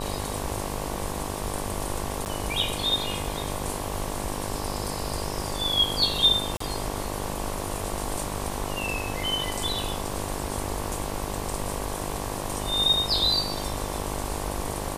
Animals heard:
Hermit Thrush, Orange-crowned Warbler